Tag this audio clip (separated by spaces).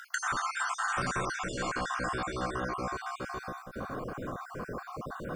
time magic stop